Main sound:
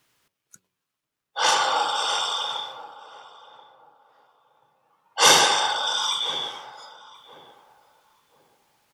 sigh